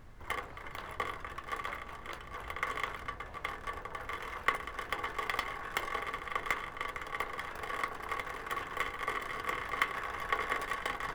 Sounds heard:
rain, water